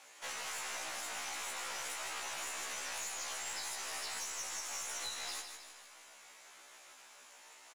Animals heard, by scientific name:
Pholidoptera aptera